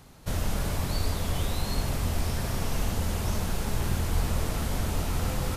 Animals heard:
Eastern Wood pewee, Northern Parula